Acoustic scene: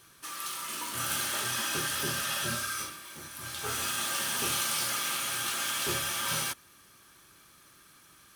restroom